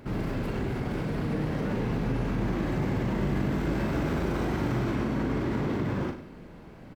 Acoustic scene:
street